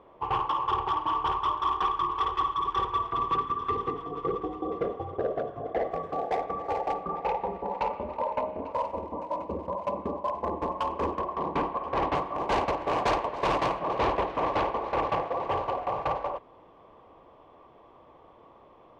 Terror 01 sad int loop
A minimalistic evil dark hammering sound best described as a crossover between a pneumatic drill and a cybernetic engenered hammer.